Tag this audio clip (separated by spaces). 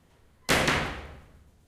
UPFCS12 laboratorys